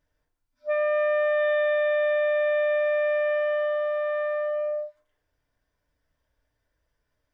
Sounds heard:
wind instrument and woodwind instrument, musical instrument, music